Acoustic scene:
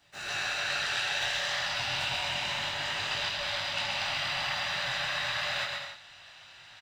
park